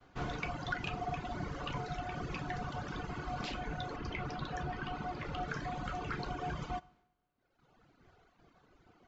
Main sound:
pump